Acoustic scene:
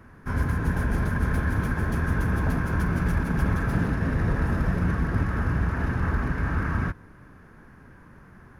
car